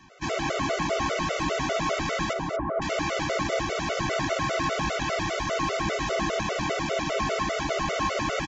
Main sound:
fan